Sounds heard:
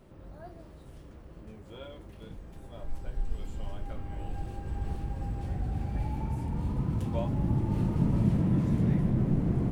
subway and metro and underground, rail transport, vehicle